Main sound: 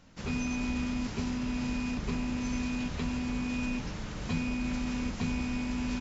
slide rail